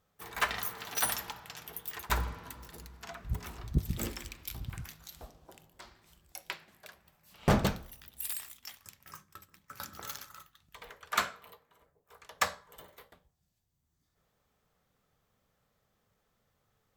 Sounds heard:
door open close, keychain